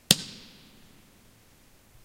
Closing book in church
The sound of a book being closed in church.
From old recordings I made for a project, atleast ten years old. Can't remember the microphone used but I think it was some stereo model by Audio Technica, recorded onto DAT-tape.
close, church, book, reverb